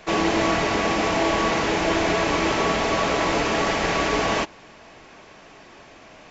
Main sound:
fan